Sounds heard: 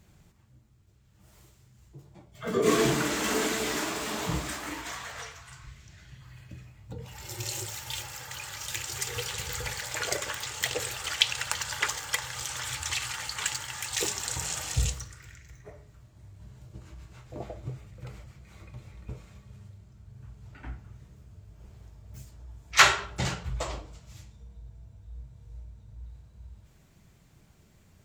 door open close, running water, toilet flushing